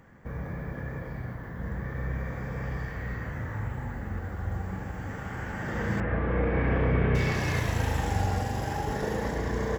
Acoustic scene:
residential area